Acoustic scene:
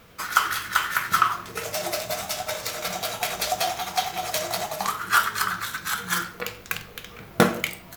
restroom